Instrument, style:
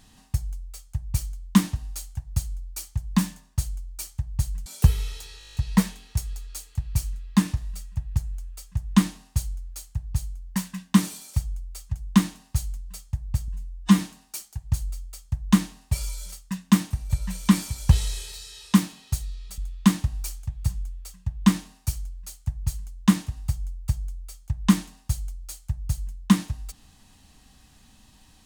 drum kit, hiphop